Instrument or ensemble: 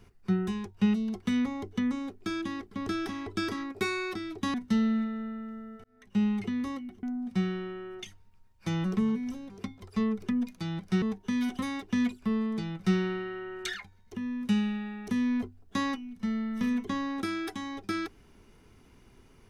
acoustic guitar